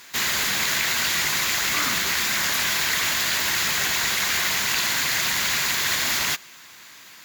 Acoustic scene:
park